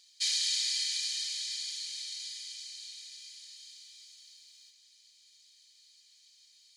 Rev Cymb 28 reverb
Reverse cymbals
Digital Zero
cymbal, metal, reverse, cymbals